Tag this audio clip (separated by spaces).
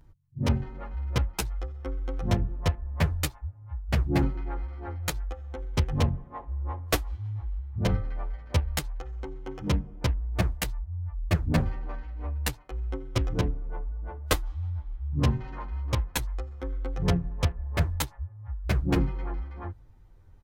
130bpm 2652 bass bassloop beat delay drum drumloop filter loop lowpass minimal percussion reverb subbass synthesizer techno wobble